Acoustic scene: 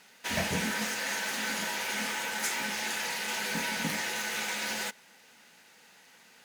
restroom